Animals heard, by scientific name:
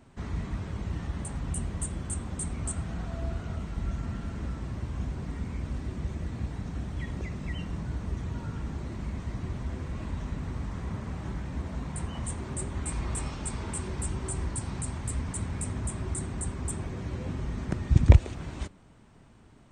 Yoyetta celis